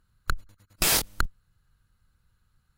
Casio pt-1 "swing" drum pattern
80s, casio, drumloop, loop, pt1, retro, swing